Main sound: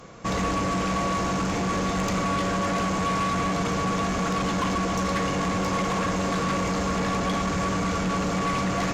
pump